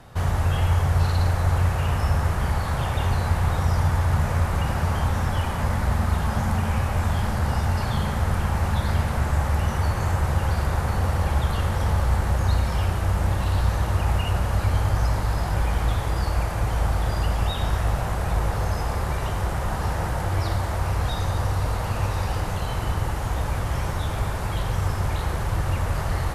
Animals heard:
Gray Catbird